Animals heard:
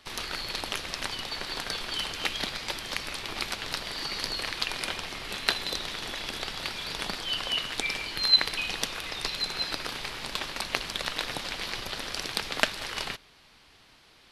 Apapane, Hawaii Amakihi